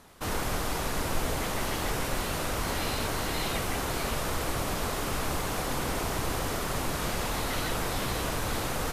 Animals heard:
Steller's Jay